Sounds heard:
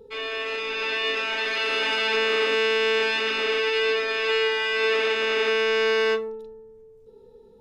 bowed string instrument, musical instrument, music